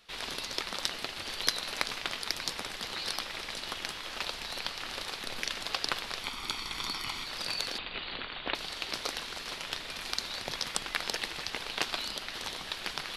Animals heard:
Apapane